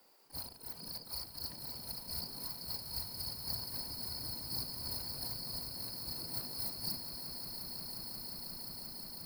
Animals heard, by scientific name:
Gryllus campestris